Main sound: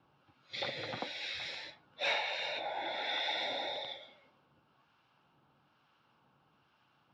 sigh